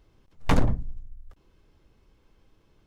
Slamming door
Just a door slamming - with anger and force